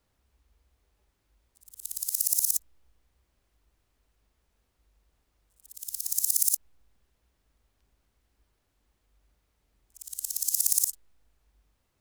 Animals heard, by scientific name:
Chrysochraon dispar